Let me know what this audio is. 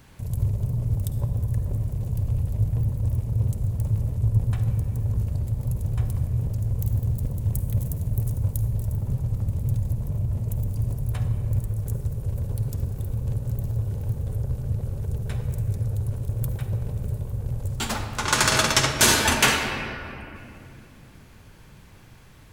foley,fireplace,burning,crackling,wood,flame,expanding,heated,metal,tension 01 M10
Sound of a heated metal fireplace making expansion torsion sounds. Subtle metal hit sound.